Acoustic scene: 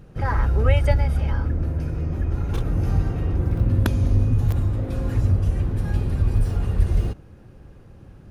car